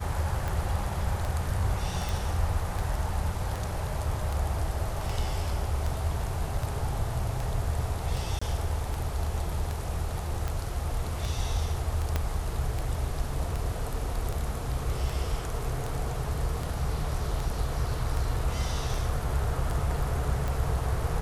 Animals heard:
Gray Catbird